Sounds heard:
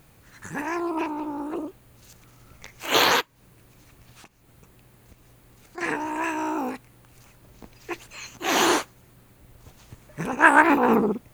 hiss, cat, domestic animals and pets, animal